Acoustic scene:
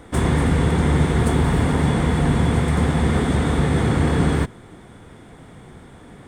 subway